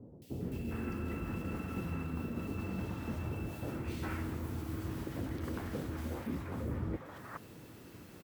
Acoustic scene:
subway